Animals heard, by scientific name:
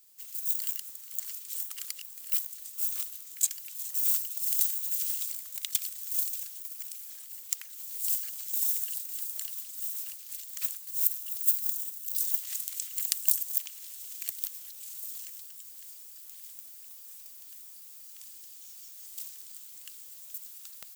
Poecilimon jonicus